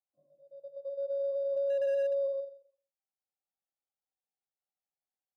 A Blue Yeti microphone fed back through a laptop speaker. Microphone held real close to invoke feedback. Sample 3 of 3, low pitch shifted down.